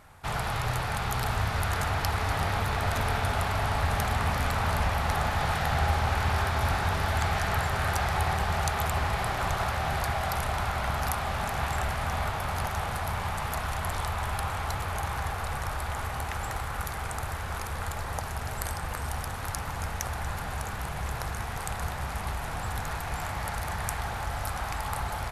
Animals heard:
Black-capped Chickadee, Northern Cardinal, unidentified bird